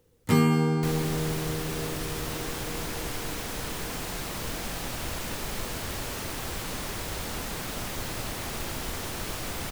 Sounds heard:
acoustic guitar, strum, guitar, plucked string instrument, musical instrument, music